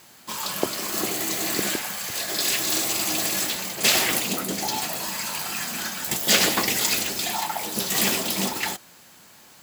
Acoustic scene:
kitchen